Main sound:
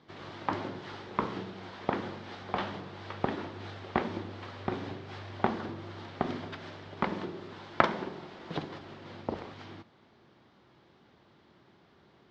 footsteps